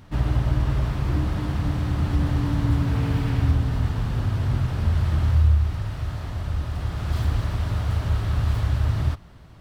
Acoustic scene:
bus